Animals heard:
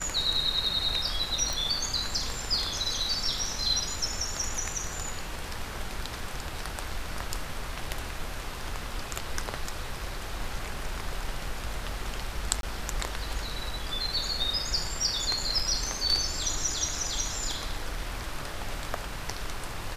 Ovenbird, Winter Wren